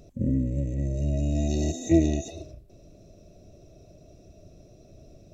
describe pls
Zombie moan 2
horror, ghoul, roar, undead, zombie, snarl, monster, hiss, moan, gargle, creepy, growl, moaning